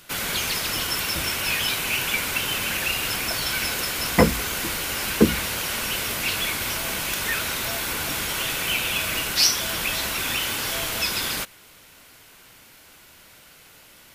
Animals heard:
African Paradise-Flycatcher